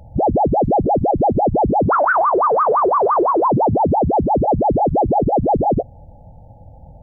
Violin thru FX pedal
Violin through filter fx on Line 6 pedal.
synth, noise, violin, ambient, filter